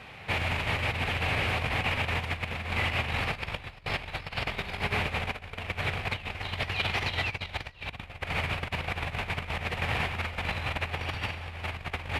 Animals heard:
Common Yellowthroat, Eastern Towhee, Ovenbird